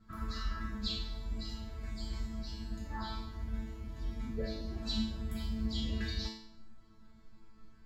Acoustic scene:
park